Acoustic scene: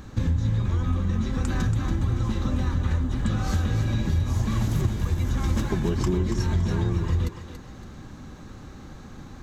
car